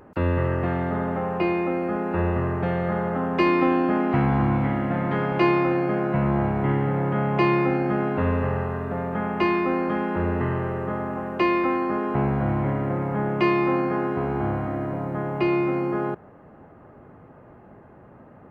dark piano-accomplisment with left hand, to replace bass or use as intro.